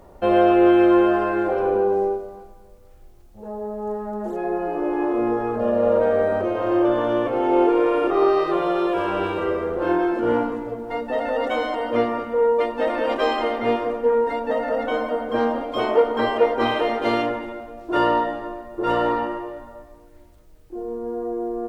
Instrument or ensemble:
wind octet